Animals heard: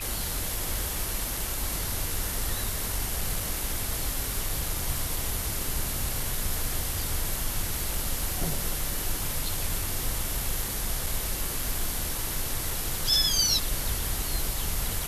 Hawaiian Hawk